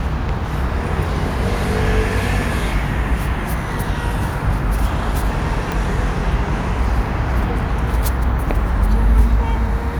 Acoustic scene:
residential area